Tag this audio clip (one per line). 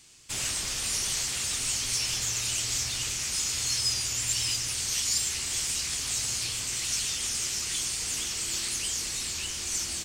birds
swarm
field-recording
rocket
bottle
starling
flocking